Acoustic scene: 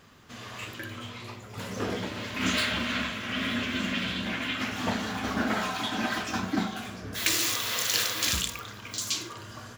restroom